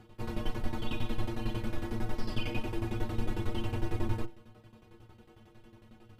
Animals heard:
Red-eyed Vireo